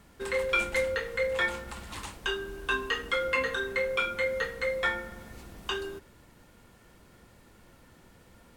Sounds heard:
keyboard typing, phone ringing